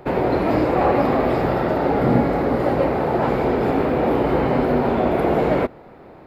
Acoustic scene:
crowded indoor